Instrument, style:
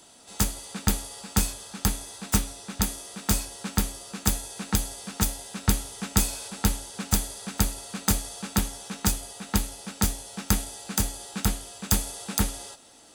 drum kit, rock